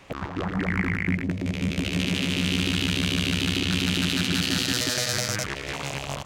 grainulated awesomeness
awesome synth fart i made with granuizing a bass sound
grains, granular, bass, synth, evolving, morhing, fart